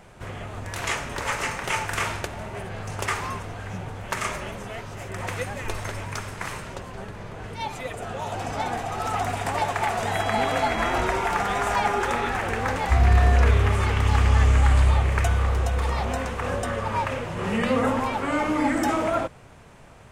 This begins in the middle of a rally with the crowd clapping in time. This is followed by a local dairy promotion, featuring a cow. There is the announcement of the next batter, then comes a segment from a comedy film on video. There are more announcements.